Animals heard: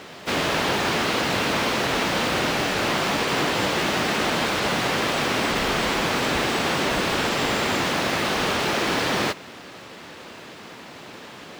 Golden-crowned Kinglet